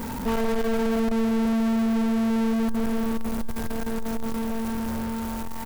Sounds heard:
piano, keyboard (musical), musical instrument, music